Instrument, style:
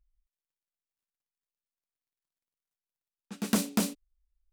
drum kit, rock